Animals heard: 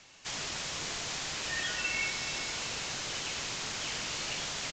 Wood Thrush